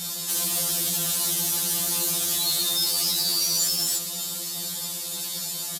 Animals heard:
Winter Wren